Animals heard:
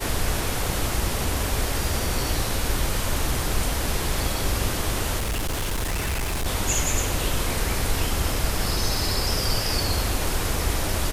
Black-headed Grosbeak, Chestnut-backed Chickadee, Hermit Warbler, Orange-crowned Warbler